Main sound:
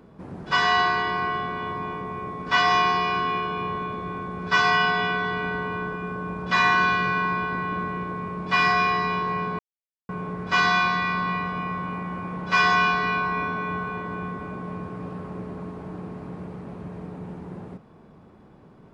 bell